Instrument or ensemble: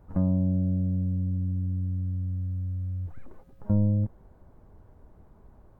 electric guitar